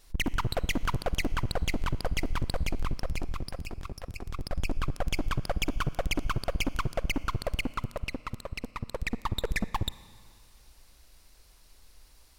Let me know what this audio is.
5hsiazvc90pnh4rk
sounds created with modular synthesizer
biiip, modular